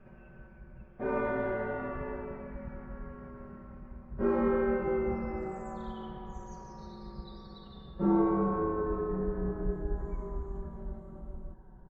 Bells Bong
Recording of a bell tower. Some birdsong in the track.
ringing, dong, ring, chime, tower, clanging